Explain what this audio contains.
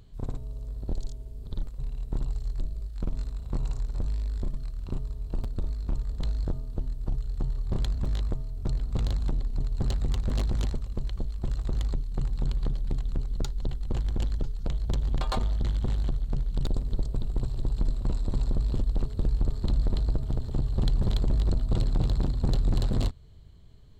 How do you record the sound of an engine big as a house. It's a lot of other sounds, like diesel generators, so the best I could do was to hold the microphone close to the enormous combustion system.You hear how the diesel engine is started with emptying a whole compressed air tank into the first strokes, then 1/4 of full speed, followed by 1/2 speed and finally economy speed, which gives the huge ship 17 knots. The propeller rotates 80 rpm. Sounds To little? In emergency situation our engine can increase to as much as 110 rpm. The engine is a 10 cylinder, long stroke, 40,000 HP Insley.
Anyone who has been working with such monster engines may have some thoughts. I would like to record the sound of the diesel engine for M/S Emma Maersk, 110,000 HP